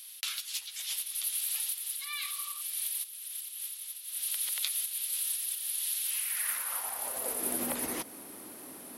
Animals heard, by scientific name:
Tettigonia viridissima